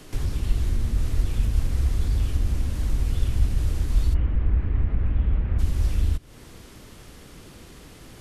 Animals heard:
Red-eyed Vireo